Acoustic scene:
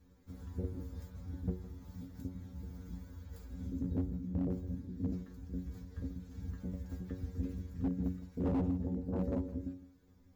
residential area